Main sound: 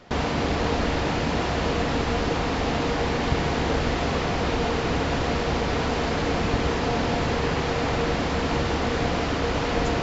fan